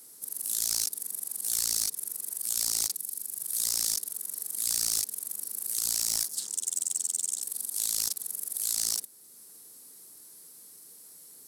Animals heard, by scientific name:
Chorthippus albomarginatus